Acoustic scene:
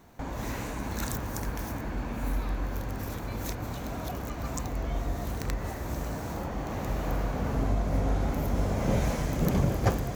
street